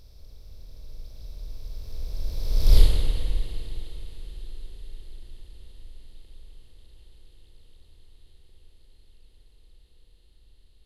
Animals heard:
Eurasian Skylark